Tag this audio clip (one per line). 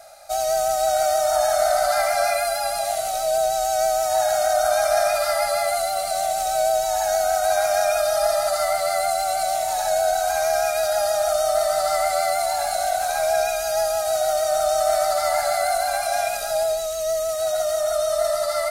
cat
granular
timestretch